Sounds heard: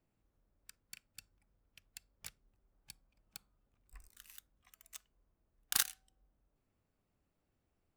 camera, mechanisms